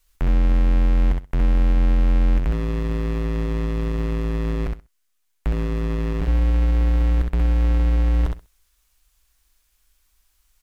Paptone Pictures Target Lock 80 bpm
A target lock beep (in my mind similar to the beeps heard in the Death Star strategy session in Star Wars) playing at 80 BPM.
Action, HUD, Sci, Sci-Fi, Target